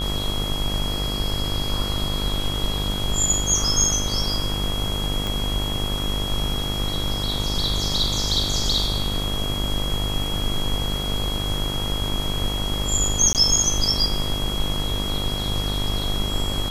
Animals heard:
Brown Creeper, Common Raven, Dark-eyed Junco, Ovenbird, Pine Warbler